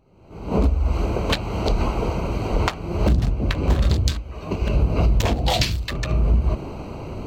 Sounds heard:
footsteps, wardrobe drawer open close